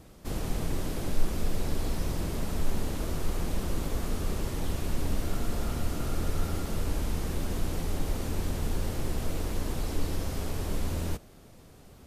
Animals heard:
American Crow